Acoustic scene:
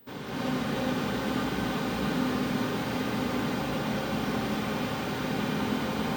subway station